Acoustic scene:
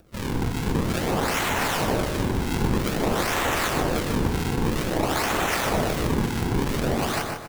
kitchen